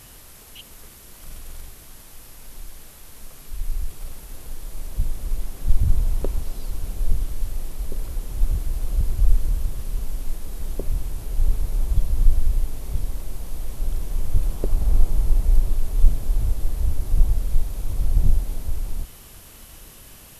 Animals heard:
Hawaii Amakihi